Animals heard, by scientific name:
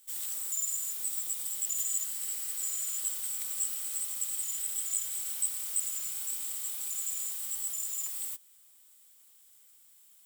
Helicocercus triguttatus